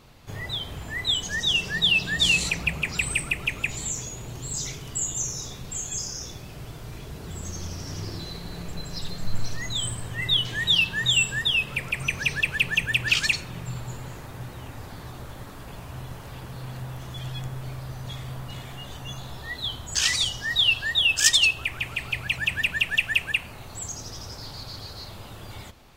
The sound of a bright March morning featuring Cardinals, Robins announcing their territory, and wrens. The temperature was right at 50 degrees with no wind. I made this recording with my Marantz PMD661 using two Samson CO-2 microphones., pointed 180 degrees apart to gather as much sound as I could.
The sound was sometimes a cacophony as it seemed all of the neighborhood birds were so happy that Spring is finally here, many times they were all singing at once.!